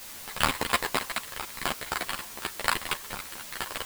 Tic Tac sound fast
Playing with the last tic-tac from the box at a fast pace
playing, box, fast, plastic, tic-tac